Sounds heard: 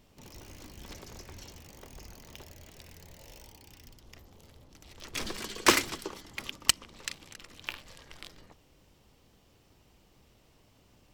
bicycle, vehicle